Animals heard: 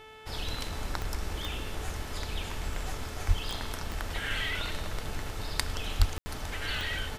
Red-eyed Vireo, Unknown Mammal